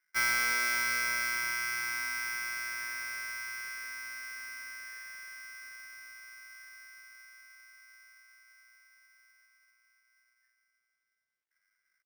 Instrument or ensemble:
harpsichord